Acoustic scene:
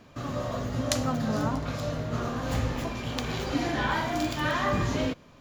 cafe